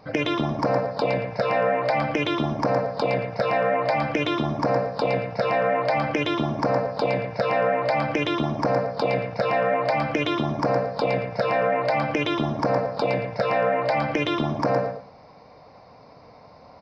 free music made only from my samples
This sound can be combined with other sounds in the pack. Otherwise, it is well usable up to 60 bpm.